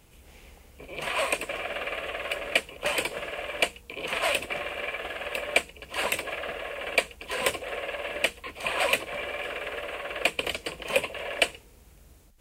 Phone: Rotary Dial
Rotary dialing on an old phone.
Phone, Rotary, Old-Phone